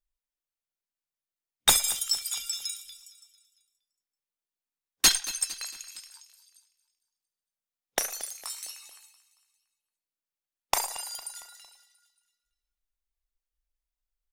Glass Bottle Breaking
Smashing beer bottles and other glass objects on concrete floor.
Recorded and performed by students of the Animation and Video Games career from the National School of Arts of Uruguay, generation 2021, during the Sound Design Workshop.
Oktava MK-12
Zoom H4n
Manfrotto Carbon Fiber Boom Pole
bottle, break, shatter